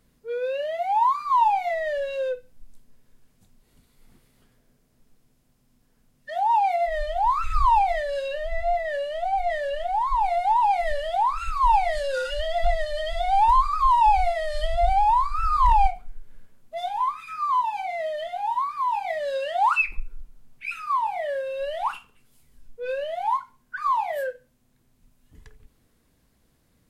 Slide whistle 2
More slide whistle sounds. This time some quicker "up" sounds and a longer wobble sound at the end
slide, whistle, wobble